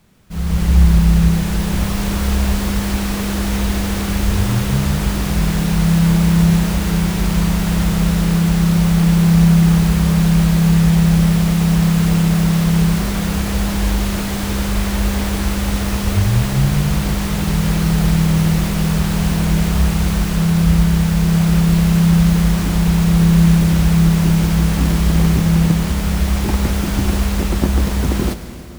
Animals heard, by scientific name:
Chorthippus vagans